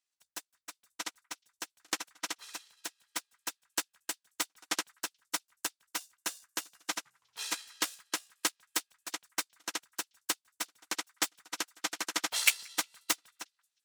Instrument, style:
drum kit, rock